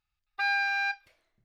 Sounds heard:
wind instrument and woodwind instrument, musical instrument, music